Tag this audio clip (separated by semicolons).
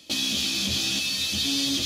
guitar; free; sounds; loops; drums; filter